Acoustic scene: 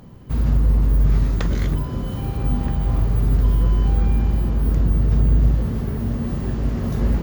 bus